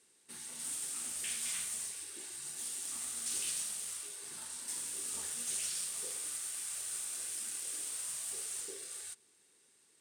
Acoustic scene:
restroom